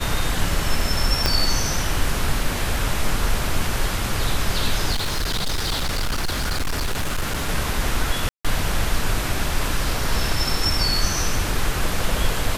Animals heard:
American Crow, Black-capped Chickadee, Black-throated Green Warbler, Ovenbird